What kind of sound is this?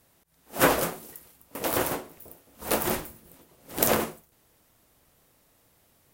1) Dragon wings part 1
foley for my final assignment, dragon wings